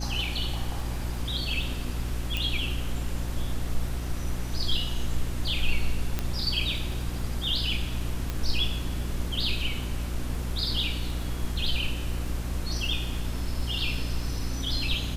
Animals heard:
Black-throated Green Warbler, Dark-eyed Junco, Eastern Wood pewee, Red-eyed Vireo, Yellow-bellied Sapsucker